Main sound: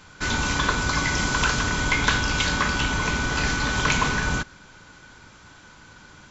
pump